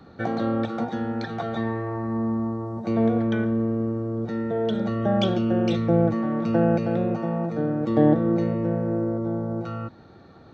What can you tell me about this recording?
guitar transition 01
Guitar-based musical transition element, a short riff with a minor sound played over open strings.
Recorded on a Epiphone Sheraton Pro II into a Mixpre 6 (with a Radial Pro48 DI for the passive pickup), then not much processing, bit of eq and reverb.
transition, clean, riff, guitar